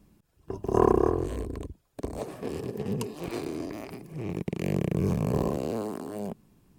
squeak rubber stretch
stretching hand on balloon sound